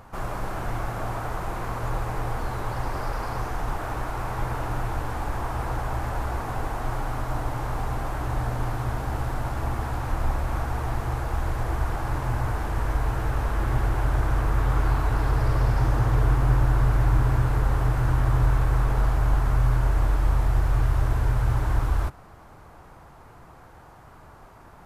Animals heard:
Black-throated Blue Warbler